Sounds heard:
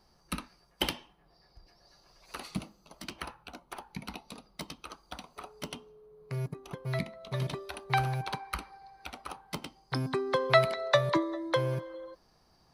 keyboard typing, phone ringing